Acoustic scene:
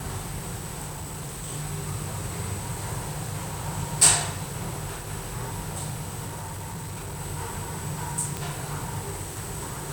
elevator